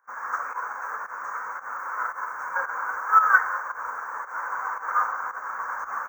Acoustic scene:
park